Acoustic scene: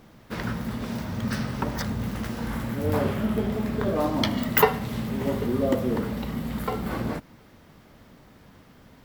restaurant